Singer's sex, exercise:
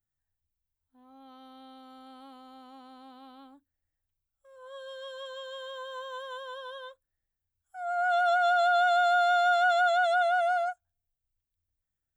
female, long tones